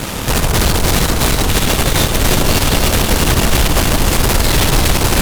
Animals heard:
Red-eyed Vireo, White-throated Sparrow